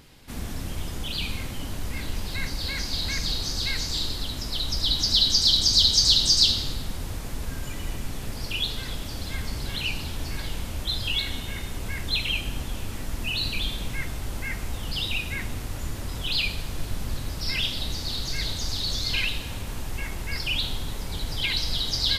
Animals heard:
Ovenbird, Red-eyed Vireo, White-breasted Nuthatch